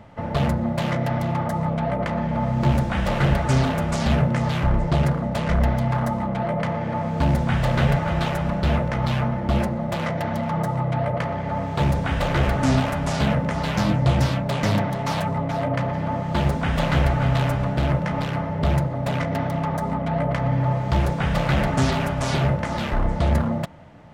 action game music by kk
sinister, suspense, dramatic, terrifying, thrill, background-sound, anxious